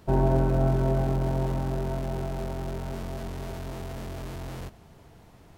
STM3 grind drone soft
How grind_drone_hard sounded before being over processed. Softer... quieter.
distortion, static